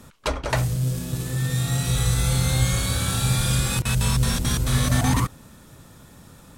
Dark Energy build up
A large energy collector that builds up a "dark matter" then fires the weapon
alien, build, cannon, dark, energy, fight, space, up, war